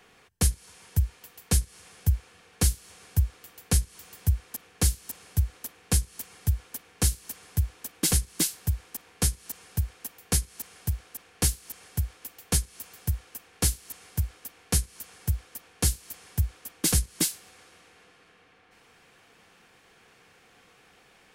109 bpm 70s style drum loop
here's a custom drum loop from some handpicked and mixed down drums that I made.
drum, loops, 70s